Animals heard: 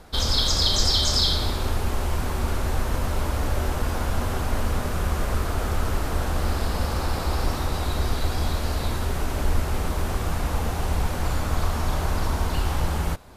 Ovenbird, Pine Warbler